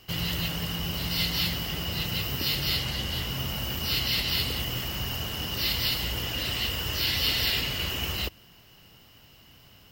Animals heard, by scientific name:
Pterophylla camellifolia